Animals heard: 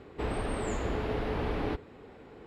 American Robin